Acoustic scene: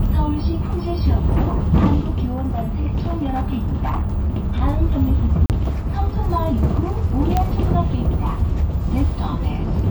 bus